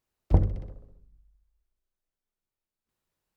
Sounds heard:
knock, door, domestic sounds and home sounds